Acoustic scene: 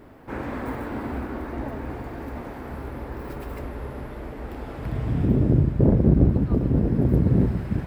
street